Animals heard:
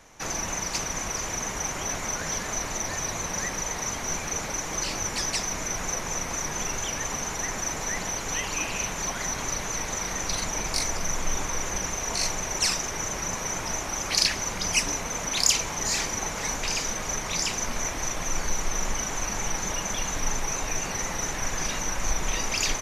White-browed Sparrow-Weaver